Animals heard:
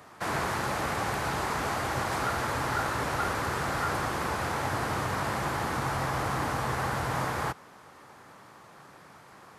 American Crow